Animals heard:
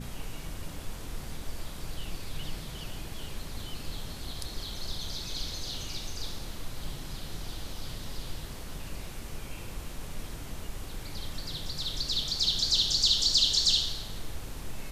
American Robin, Ovenbird, Scarlet Tanager, Wood Thrush